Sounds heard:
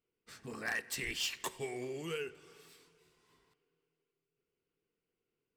speech, human voice